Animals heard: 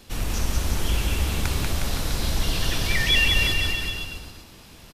Chestnut-sided Warbler, Ovenbird, Red-eyed Vireo, Wood Thrush